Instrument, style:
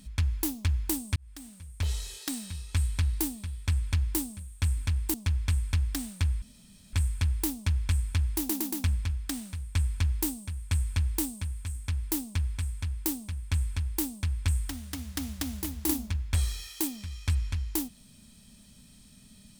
drum kit, rock